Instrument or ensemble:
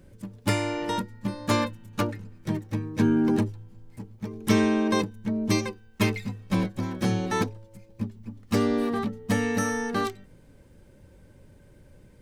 acoustic guitar